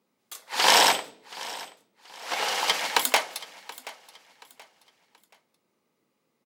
ratchet pulley winch pull metal plastic junk slide rattle
ratchet, pull, winch, plastic, junk, rattle, metal, slide, pulley